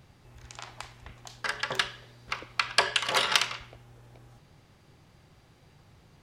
A chain lock on a door being locked and unlocked
deadbolt, lock, door